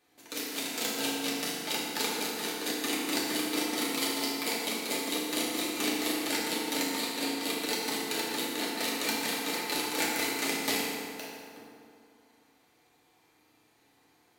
Two computer speakers rubbing together
class, MTC500-M002-s14, sounds